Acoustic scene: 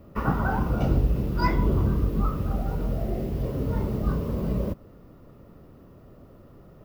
residential area